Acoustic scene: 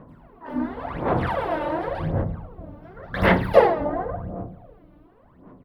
elevator